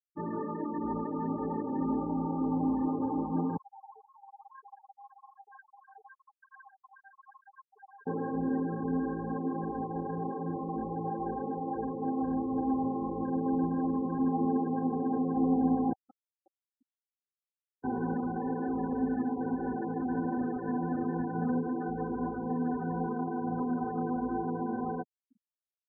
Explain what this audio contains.
Dark Planet
This work will add a dark atmosphere to your project.
ambience, ambient, atmosphere, background, dark, deep, drone, drop, experimental, location, menu, pad, soundscape, space, textures